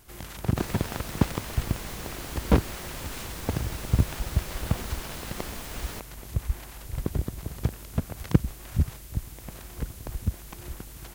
tape way 3rd
I took a magnet and attempted to erase the recording, and then crumpled the tape a lot. The end. See other ‘tape way’ sounds in this pack.
cassette, lo-fi, noise, silence, tape